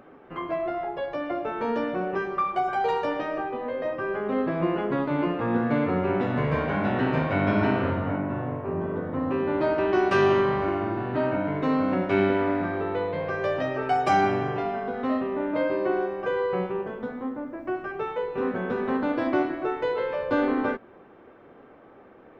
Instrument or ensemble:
solo piano